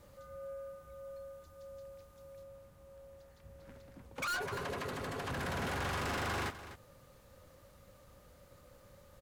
160903 Golf Bell Golspie
Bell rings twice, then golf-buggy starts and drives some meters to the next green. The bell hangs on the beautiful golfcours of Golspie in northern Scotland leaving the sixth green to signalize the next flight to proceed.
bells, field-recording, ships-bells, sports